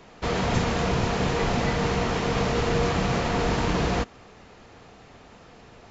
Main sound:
fan